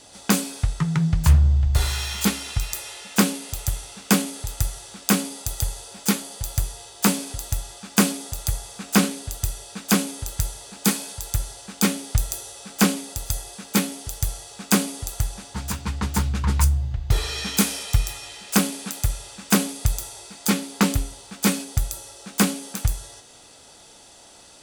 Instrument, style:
drum kit, rock